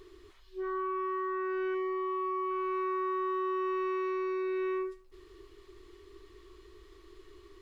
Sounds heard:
wind instrument and woodwind instrument, musical instrument, music